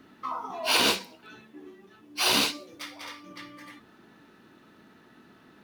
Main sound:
sniff